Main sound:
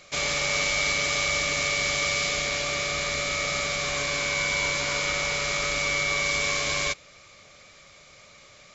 pump